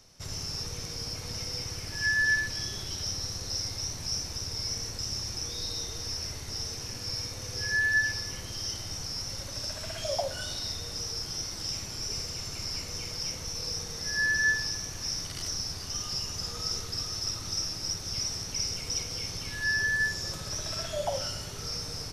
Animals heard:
Black-billed Thrush, Olive Oropendola, Piratic Flycatcher, Thrush-like Wren, Undulated Tinamou, White-winged Becard